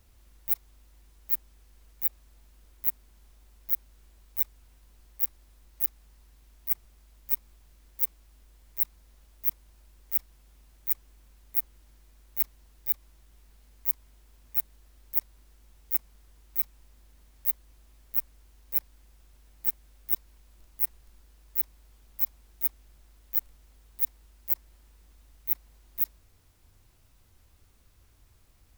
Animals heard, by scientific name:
Phaneroptera nana